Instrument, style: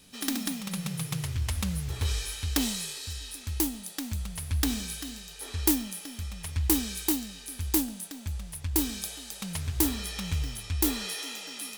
drum kit, jazz